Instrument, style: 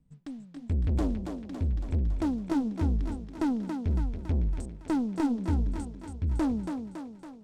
drum kit, funk